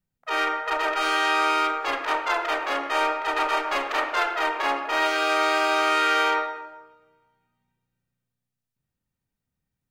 Trumpet Fanfare
A fanfare for a royal entrance in medieval times.
Created using this sound:
medieval, trumpet, announce, arrival, brass, fanfare, royal